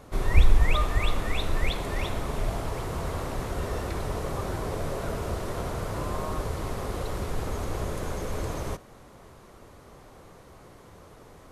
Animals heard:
Canada Goose, Northern Cardinal